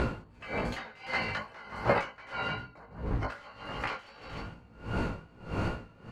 Metal handling bars in container